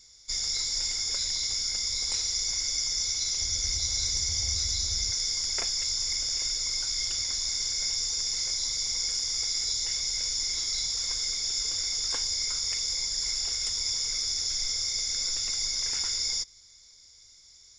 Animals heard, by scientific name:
Dendropsophus cruzi